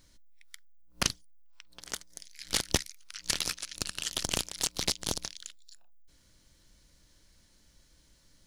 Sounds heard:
packing tape and duct tape, domestic sounds and home sounds